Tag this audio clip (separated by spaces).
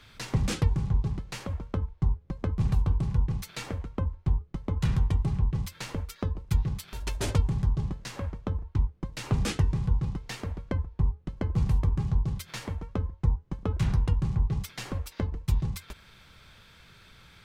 beat drum electro loop